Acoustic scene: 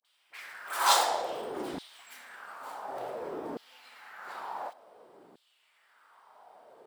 elevator